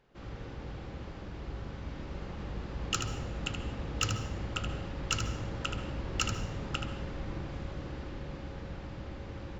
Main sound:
valve